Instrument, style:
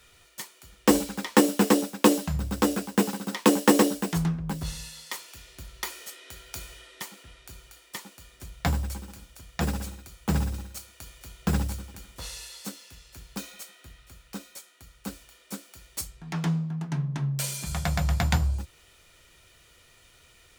drum kit, latin